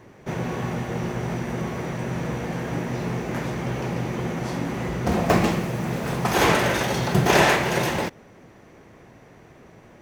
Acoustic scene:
cafe